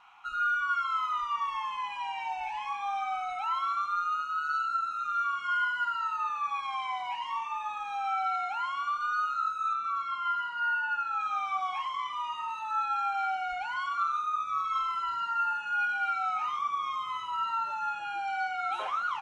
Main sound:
siren